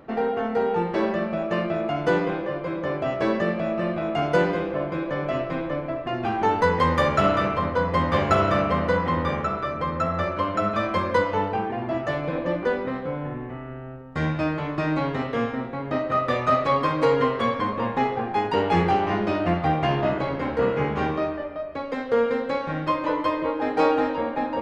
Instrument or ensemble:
solo piano